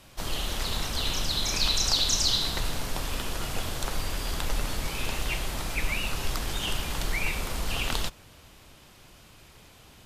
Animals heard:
Ovenbird, Scarlet Tanager